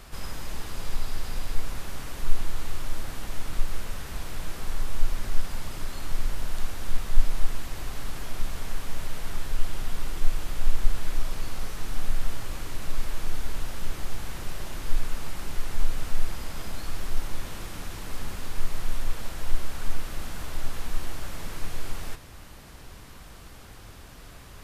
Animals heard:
Black-throated Green Warbler, Dark-eyed Junco, Winter Wren